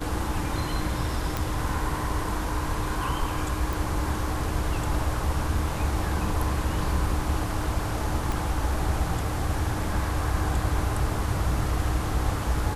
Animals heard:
Eastern Towhee